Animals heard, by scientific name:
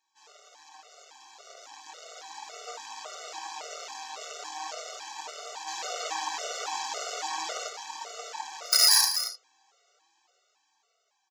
Pteronemobius lineolatus